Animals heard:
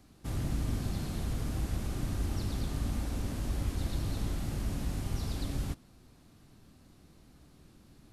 American Goldfinch